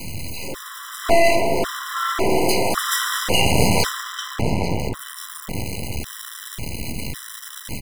long-metal-scrape-05
Metal hits, rumbles, scrapes. Original sound was a shed door. Cut up and edited sound 264889 by EpicWizard.
bell, hammer, impact, iron, lock, metallic, nails, percussion, scrape, shield, ting